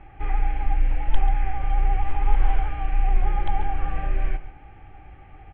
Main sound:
mosquito